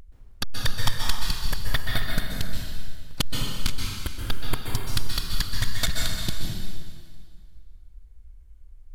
banging light bulb against the mike
Banging a broken light bulb against my microphone.
hit, broken, light, microphone, bulb, bang, loud